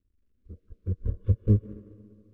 Short Evil Laugh 2
Sound of a man quickly laughing, useful for horror ambiance